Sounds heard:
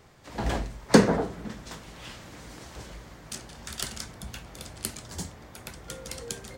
keyboard typing, phone ringing, window open close